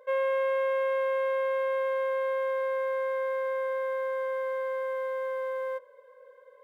Siren Runout
A mono recording of a siren that runs out of power. Recorded from a broken dynamo charging torch/radio/siren/strobe thing found in a skip. Yes, I am a skiprat and proud of it.
alarm, mono, siren